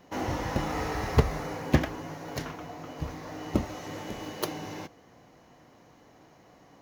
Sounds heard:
footsteps, light switch, vacuum cleaner